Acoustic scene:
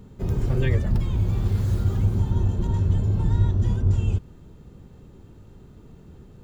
car